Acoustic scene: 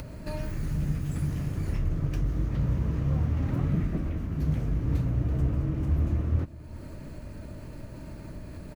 bus